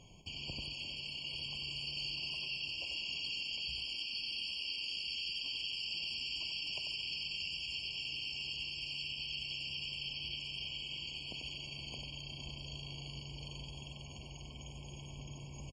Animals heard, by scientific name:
Henicopsaltria eydouxii